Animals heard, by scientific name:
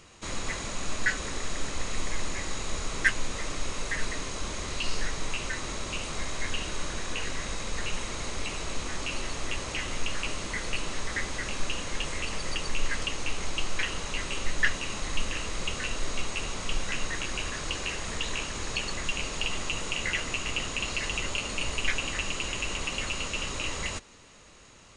Boana bischoffi, Sphaenorhynchus surdus